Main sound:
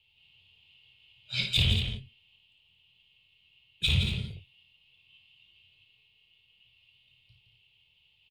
sneeze